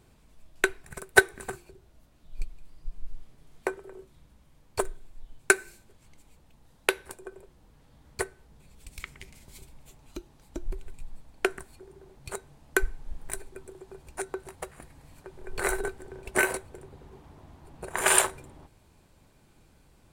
Tin Can playing
Tin Can: playing with tin-can, tin-can rolling, tin-can fall,
metal, can, tin, bin